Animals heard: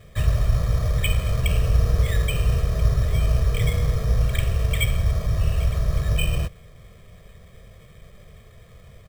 Gray Catbird